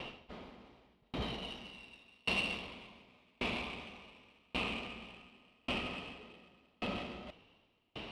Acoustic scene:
subway station